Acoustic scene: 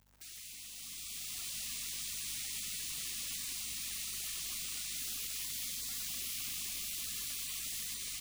restroom